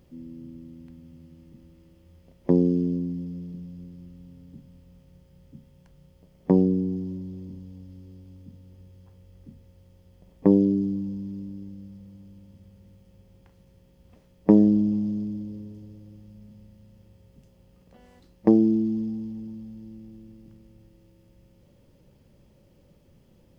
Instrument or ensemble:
electric guitar